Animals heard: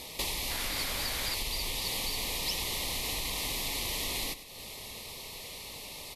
Hawaii Amakihi